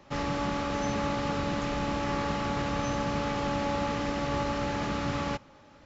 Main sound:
fan